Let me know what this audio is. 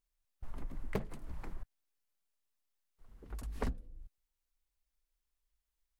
Car Door open and close
opening and closing car door